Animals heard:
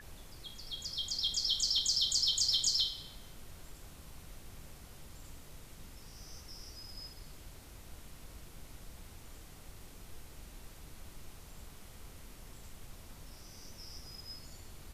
Black-throated Green Warbler, Ovenbird